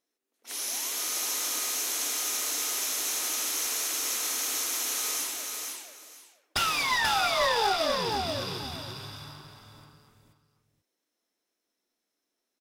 The noise a vacuum makes as it's on and working. Recording by using my own vacuum cleaner.
This extra noise at the end is what happens if I press the on button quickly enough that I don't let the vacuum turn on completely. The motor makes a long rev-down sound.
This sound is part of a college project, but can be used by anyone. Do take note of the license.